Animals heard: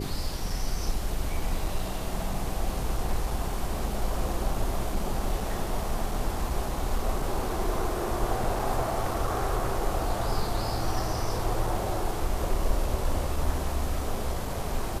Northern Parula, Red-winged Blackbird